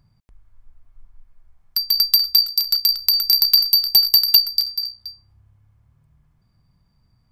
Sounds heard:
bell